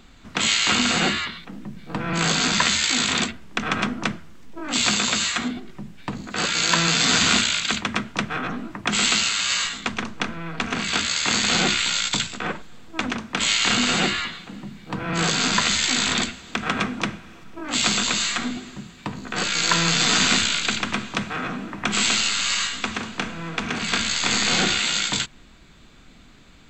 rocking chair final mono
A slow rocking chair who's frightening